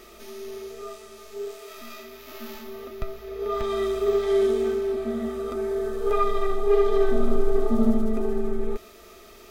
a collection of sinister, granular synthesized sounds, designed to be used in a cinematic way.